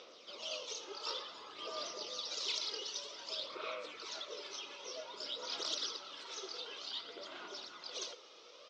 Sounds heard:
bird, wild animals, animal